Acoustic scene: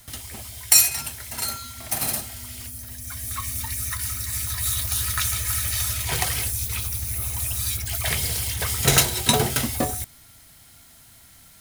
kitchen